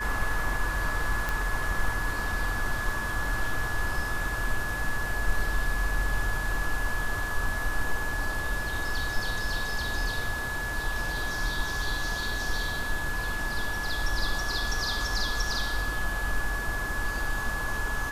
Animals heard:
Black-and-white Warbler, Ovenbird, Red-eyed Vireo